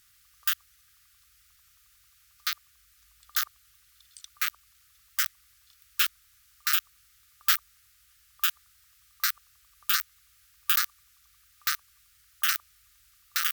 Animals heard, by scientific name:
Poecilimon zimmeri